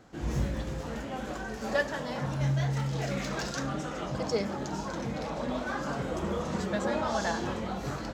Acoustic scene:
crowded indoor